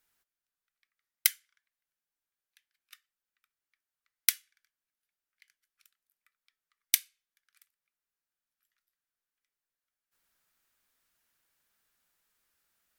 Stapler Manipulation
Pressing a stapler and then pausing before pressing the stapler again. This is the manipulated file.